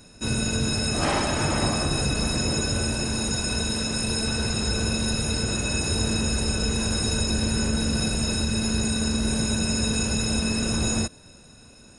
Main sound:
ship or boat